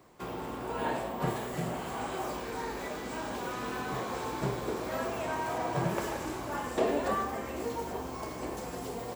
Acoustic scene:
cafe